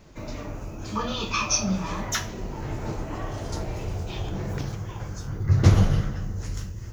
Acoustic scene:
elevator